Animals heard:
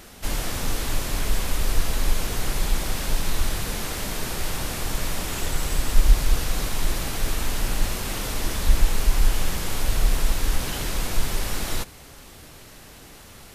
Golden-crowned Kinglet, Mountain Chickadee